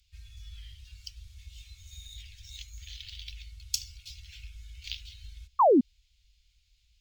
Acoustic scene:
cafe